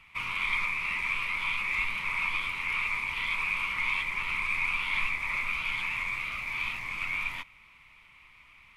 A stereo recording of a chorus of frogs from various vantage points: first, above them on a footbridge; second, from the side of the stream.
ambiance, california, field-recording, frogs, mills-college, nature, night, oakland, ribbets